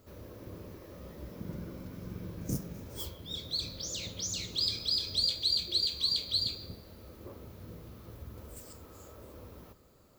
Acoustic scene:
park